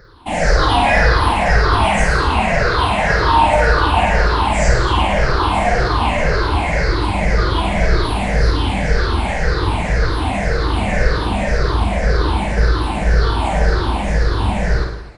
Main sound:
speech